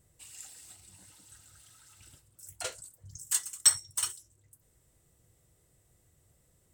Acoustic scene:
kitchen